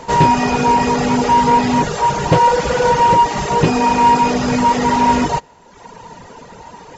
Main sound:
slide rail